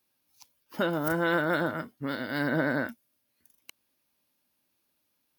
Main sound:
laughter